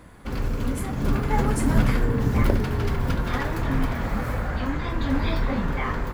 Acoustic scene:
bus